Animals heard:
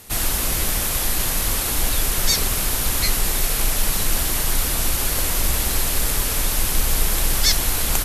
Hawaii Amakihi